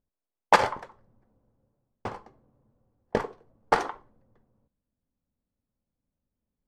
#5 Scrap Stab
ting, metal, iron, shiny, clang, steel, metallic